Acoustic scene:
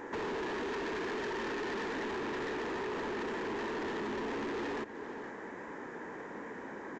street